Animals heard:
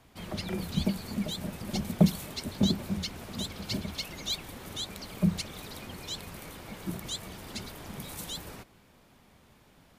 Red-billed Firefinch